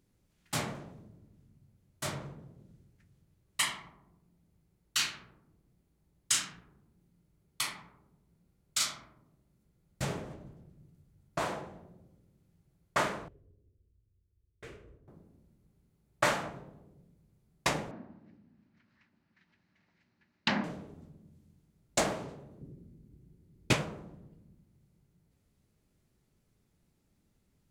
Hitting a metal vent with various objects in various places.
impact, percussion, vent